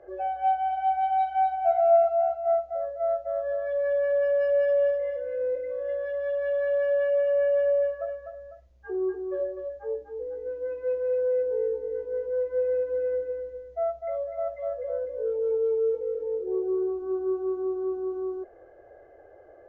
This is a brief recording of my native american flute using an echo enhancement.
native, melody, american, echo, flute